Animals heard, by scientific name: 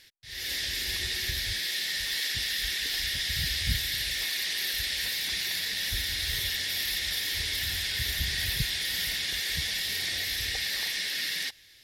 Psaltoda harrisii